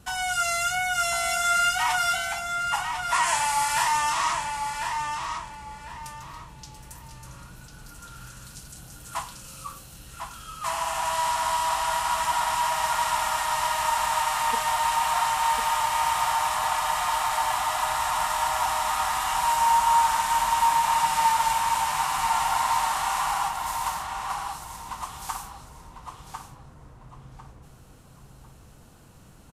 Horribly offensive sound of the plastic sprayer on our hose.
awful, noise, water, faucet, squeak, hose